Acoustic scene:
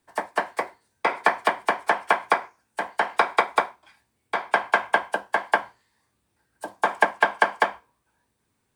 kitchen